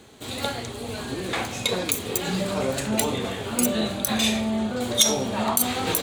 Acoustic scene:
restaurant